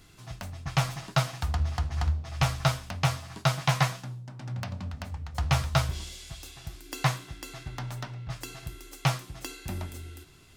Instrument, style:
drum kit, latin